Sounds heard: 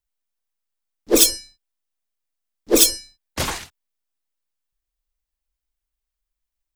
whoosh and swoosh and swish